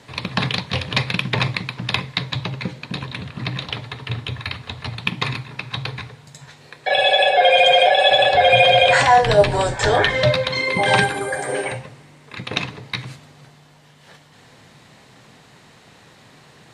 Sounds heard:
keyboard typing, phone ringing